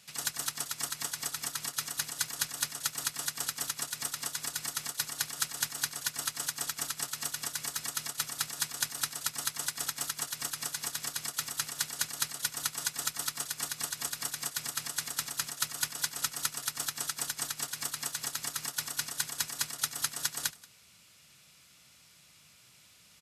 A typewriter rhythm with a strange drone in it, slightly different from other file.